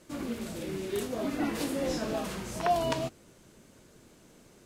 village morning mellow close activity voices kids chickens steps Uganda, Africa
chickens, morning, steps, voices